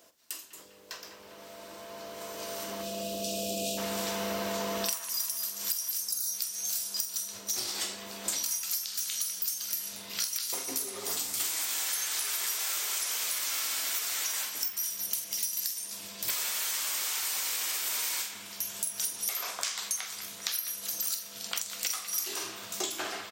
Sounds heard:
keychain, microwave, running water